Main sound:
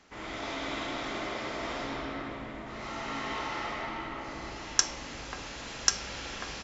valve